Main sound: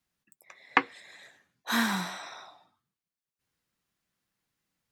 sigh